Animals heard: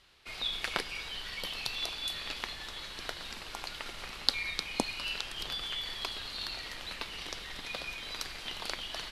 Iiwi